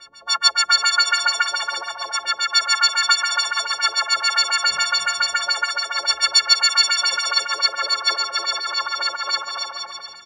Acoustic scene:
restroom